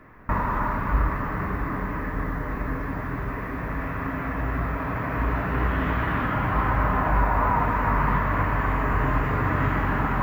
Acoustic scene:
street